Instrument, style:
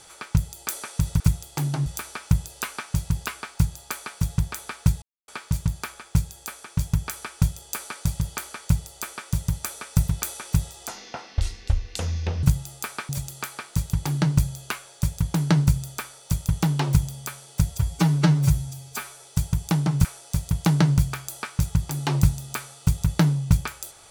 drum kit, afrobeat